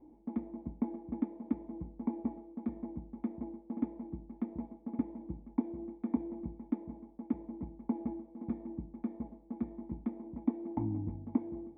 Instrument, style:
drum kit, neworleans